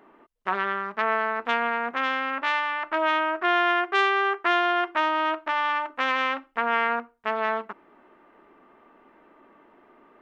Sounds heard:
trumpet, brass instrument, musical instrument, music